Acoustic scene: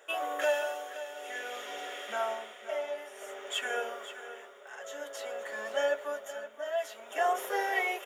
car